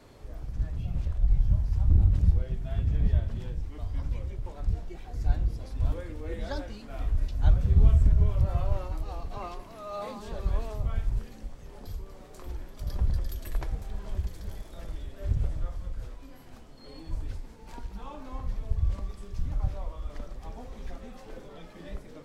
Marrakech Walking Souks
Walking through Marrakech souks early evening.
Africa, ambience, noise